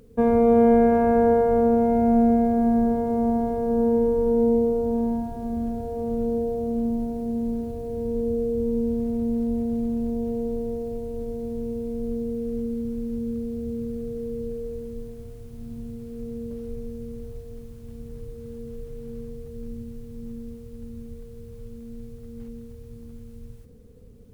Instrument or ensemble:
grand piano